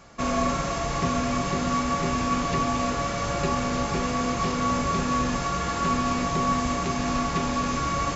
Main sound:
slide rail